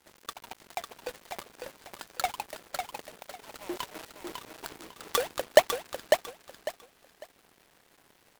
Medium Speed Dropping Water
Single Small Fountain recording, with Zoom H4